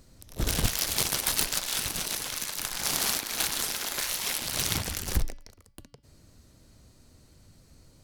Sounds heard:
crackle